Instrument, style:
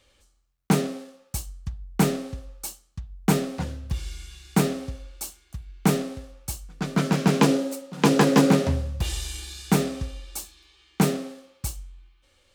drum kit, rock